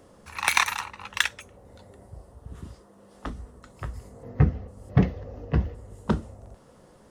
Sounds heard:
footsteps, keychain